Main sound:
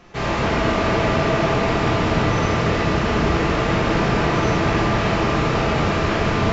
fan